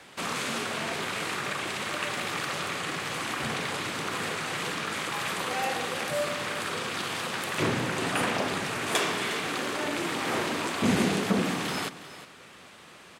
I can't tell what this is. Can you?
Early morning and another sunny day on the Place des Tanneurs in Aix-en-Provence. Shop keepers open their store, restaurants take out the tables and parasols. All the while the water in the fountain quietly keeps running. Nagra ARES-PII+ recorder with the Nagra NP-MICES XY stereo mic.